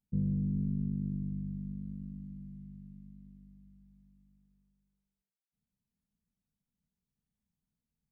First octave note.
guitar, multisample